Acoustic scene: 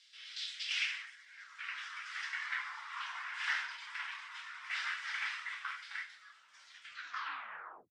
restroom